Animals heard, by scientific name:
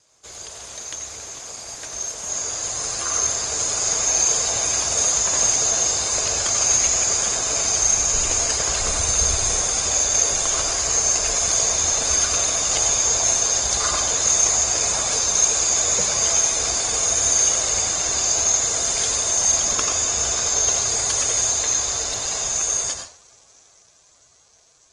Phyllomedusa distincta